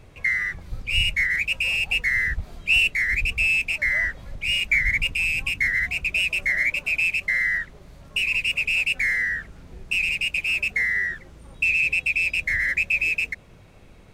ambi - whistle
Whistle used in carnaval processions and some samba dances.
Rio, whistle, de